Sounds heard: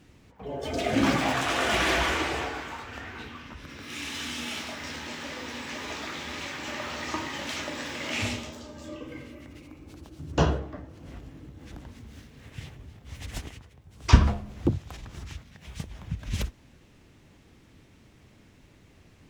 door open close, running water, toilet flushing